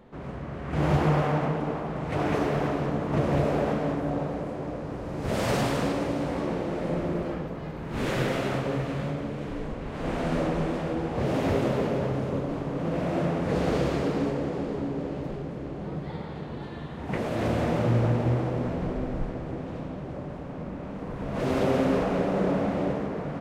under the bridge
I placed my mics under the Hawthorne Bridge in Portland where the road surface changes from normal pavement to a metal grate which makes an interesting noise when cars drive on it.
Recorded with AT4021 mics into a modified Marantz PMD661.
field-recording, oregon, cars, people, city, bridge, trucks, portland, phonography, grate, vibrate, traffic